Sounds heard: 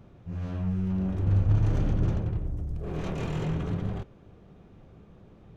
squeak